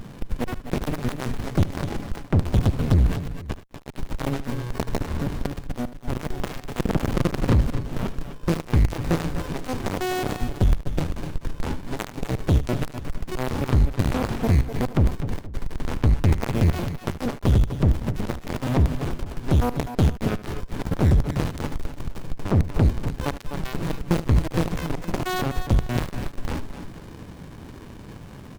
Otter Drummer
An old recording made with a tool I developed in Max/MSP called "Smooth Otter"